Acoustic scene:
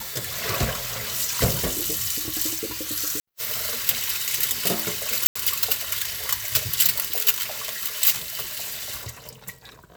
kitchen